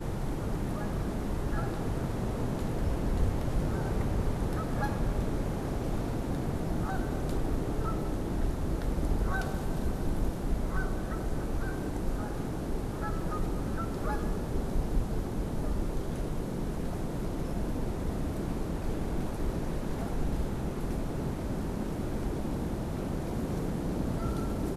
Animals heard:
Canada Goose